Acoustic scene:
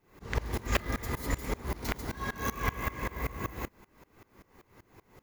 residential area